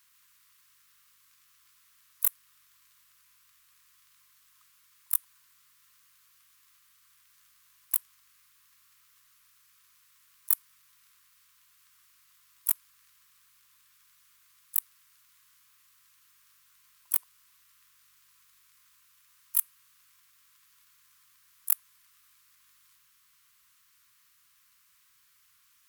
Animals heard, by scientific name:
Pholidoptera griseoaptera